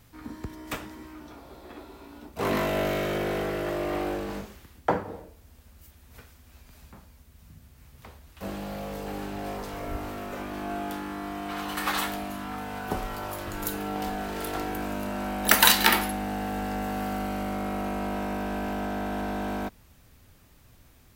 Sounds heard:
coffee machine, keychain, wardrobe drawer open close